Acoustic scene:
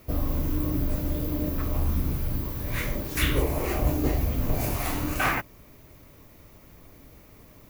elevator